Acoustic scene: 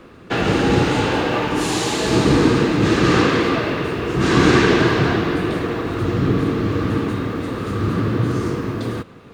subway station